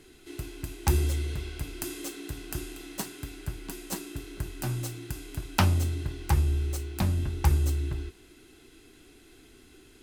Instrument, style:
drum kit, latin